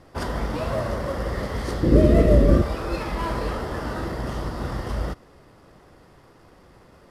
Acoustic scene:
residential area